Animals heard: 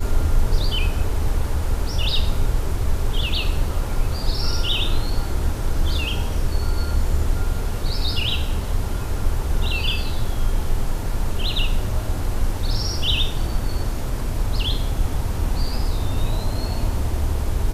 Black-throated Green Warbler, Eastern Wood pewee, Red-eyed Vireo